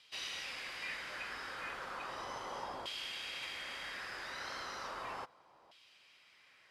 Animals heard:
unidentified bird